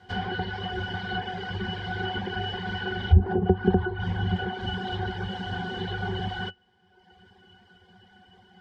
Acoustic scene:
park